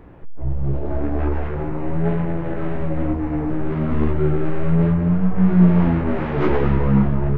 A poor recreating of the Legend of Zelda zombie noise.